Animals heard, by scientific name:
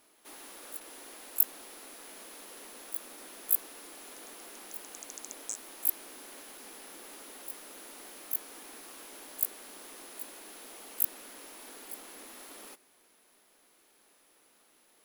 Pholidoptera griseoaptera